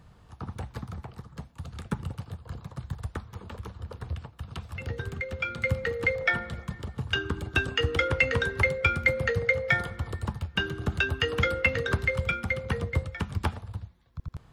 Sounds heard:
keyboard typing, phone ringing